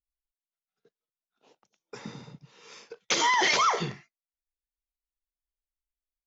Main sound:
cough